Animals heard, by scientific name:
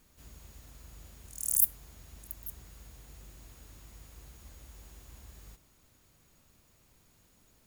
Lluciapomaresius stalii